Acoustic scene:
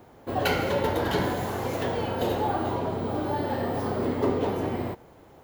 cafe